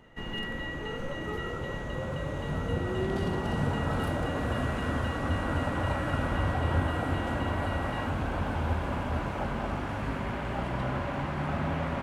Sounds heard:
motor vehicle (road), vehicle